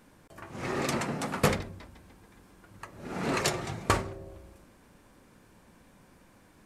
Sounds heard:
drawer open or close, domestic sounds and home sounds